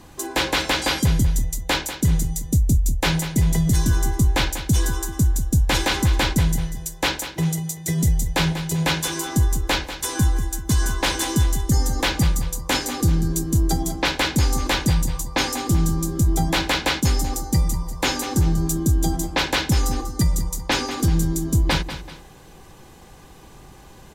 Hip Hop beat & sound DEMO
interlude, loop, disco, podcast, jingle, intro, dance, radio, move, drop, beat, pbm